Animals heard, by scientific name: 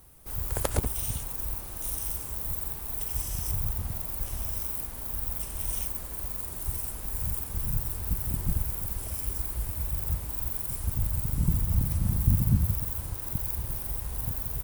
Bicolorana bicolor